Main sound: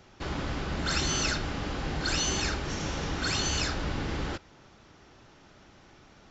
slide rail